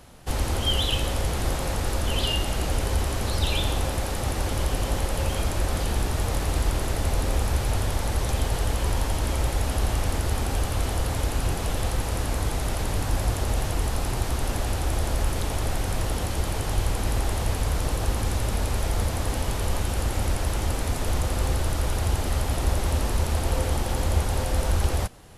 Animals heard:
Red-eyed Vireo